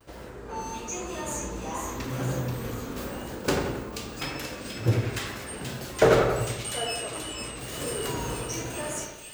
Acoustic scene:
cafe